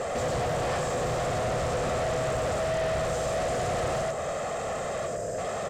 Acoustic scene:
subway